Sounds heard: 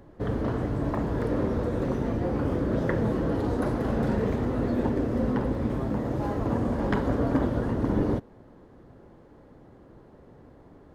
crowd, human group actions